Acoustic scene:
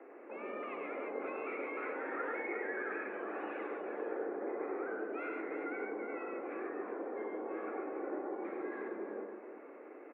residential area